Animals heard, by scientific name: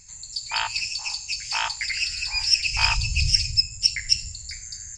Dendropsophus minutus, Dendropsophus nanus, Pithecopus azureus, Scinax fuscovarius